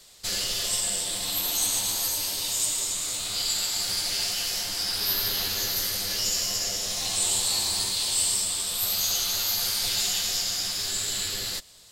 cine background3
made with vst instruments
mood, music, trailer, scary, movie, drone, suspense, film, space, thrill, atmosphere, pad, hollywood, horror, ambient, background-sound, drama, background, cinematic, dramatic, dark, thiller, sci-fi, ambience, deep, soundscape, spooky